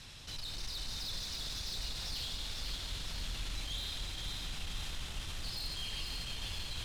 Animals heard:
Blue Jay, Blue-headed Vireo, Ovenbird